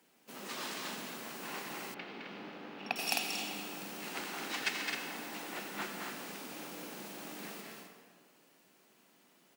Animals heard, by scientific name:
Chorthippus biguttulus